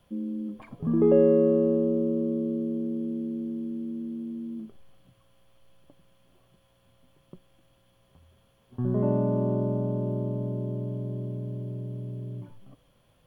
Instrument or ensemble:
electric guitar